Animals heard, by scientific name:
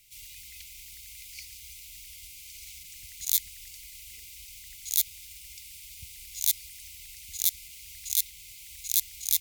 Tessellana tessellata